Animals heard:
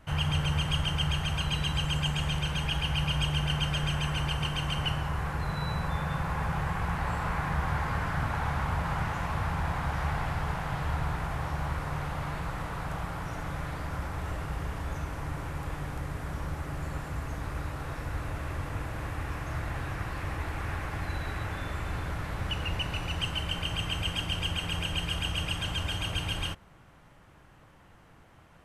Black-capped Chickadee, Northern Flicker